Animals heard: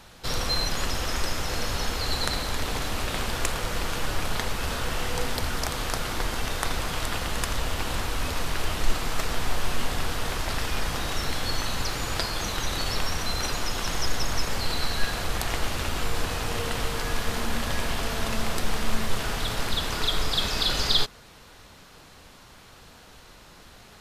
Ovenbird, Winter Wren